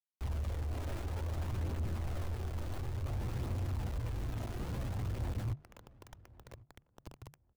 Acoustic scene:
bus